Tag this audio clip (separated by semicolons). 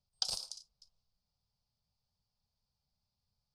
coins; videogame